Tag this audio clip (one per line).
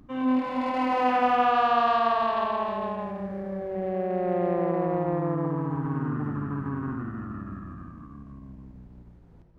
voice
stretch